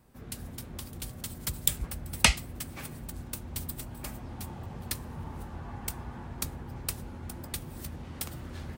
Barber hair brushing.